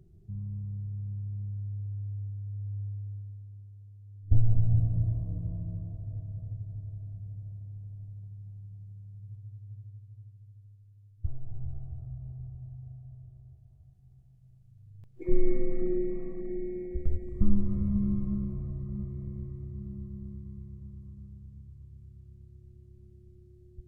2023-01-07-dark-ambient-horror-ambience-001
creepy spooky haunted dark deep void black darkness
black, creepy, dark, darkness, deep, haunted, spooky, void